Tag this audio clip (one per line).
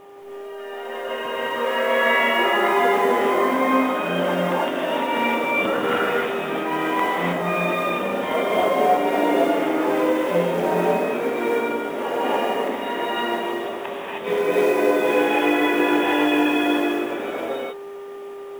concert
poland
functional-art-museum
museum
poznan
visiting
field-recording
music